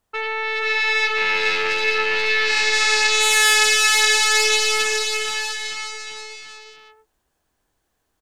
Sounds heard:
trumpet, brass instrument, musical instrument, music